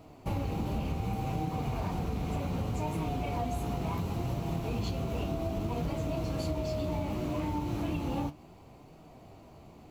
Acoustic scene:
subway